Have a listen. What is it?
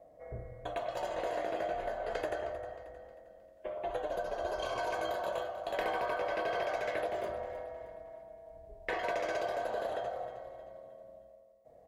radiator run
Running a car key along a large radiator. Recorded with a contact mic taped to the radiator going into a camcorder.
clang, contact, hit, metallic, percussion, radiator, ring